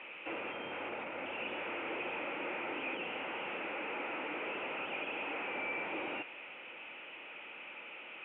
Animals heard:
Black-throated Green Warbler, Hermit Thrush, Red-eyed Vireo